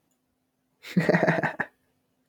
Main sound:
laughter